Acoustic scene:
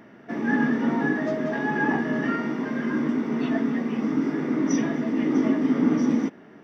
subway